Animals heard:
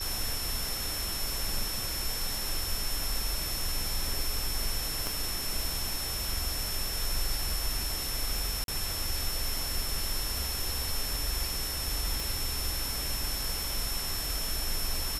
Hawaii Amakihi